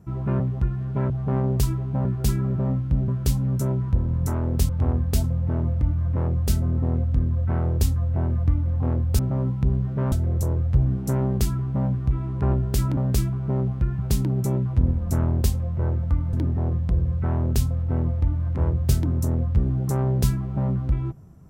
calm-exit-90bpm
Moderate tempo (90 bpm) techno-synth melody in the key of C. Good for an outro.
bio, biology, C, calm, digital, key, moderate, science, scientific, simple, synth, techno